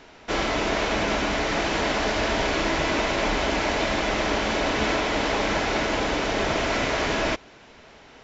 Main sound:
fan